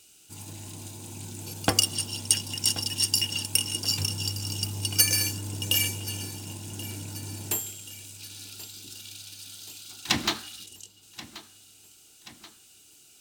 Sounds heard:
cutlery dishes, microwave, running water